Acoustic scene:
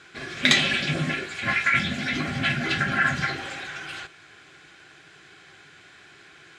restroom